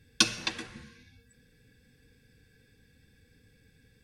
Bonks, bashes and scrapes recorded in a hospital at night.
hit, hospital, percussion